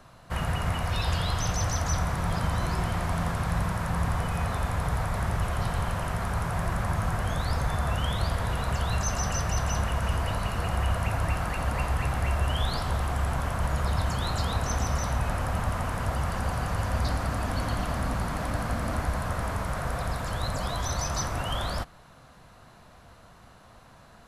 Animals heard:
American Goldfinch, Northern Cardinal